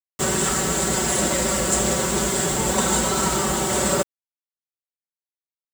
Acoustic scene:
subway station